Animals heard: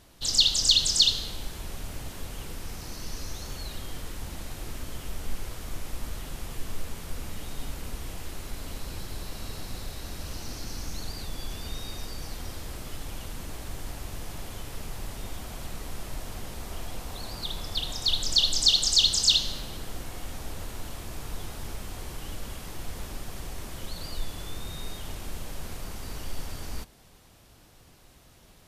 Black-throated Blue Warbler, Eastern Wood pewee, Ovenbird, Pine Warbler, Red-eyed Vireo, Yellow-rumped Warbler